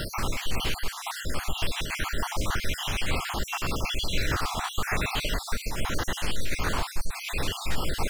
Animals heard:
Hermit Thrush